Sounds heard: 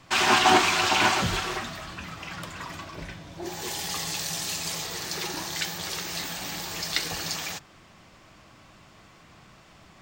running water, toilet flushing